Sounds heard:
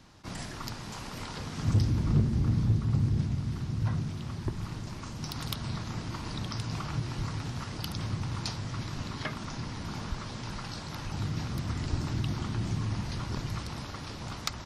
rain, water